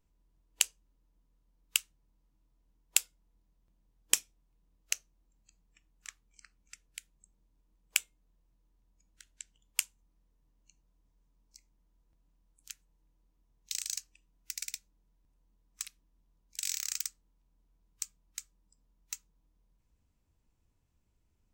Tool Clicks
A tool clicking into place and moving